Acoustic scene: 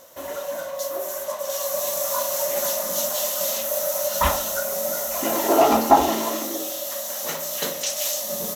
restroom